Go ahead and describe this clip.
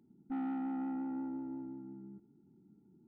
Weird alien sound
Created this by messing around with the pickbass preset on fl studio's harmor.
alien, fl-studio, harmor, spacy, weird